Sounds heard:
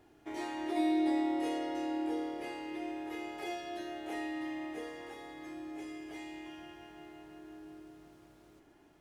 harp, musical instrument, music